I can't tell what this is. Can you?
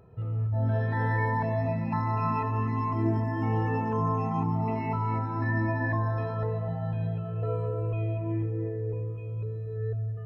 D51 Strobe mode Am
Another 'sound' from the GR-33 guitar synth...this sound was created on a guitar using the GR-33. Just fun stuff!!!
mode, stobe, roland, intro